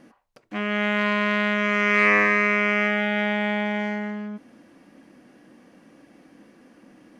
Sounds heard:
wind instrument and woodwind instrument, musical instrument, music